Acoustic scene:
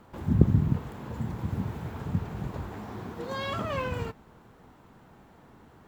residential area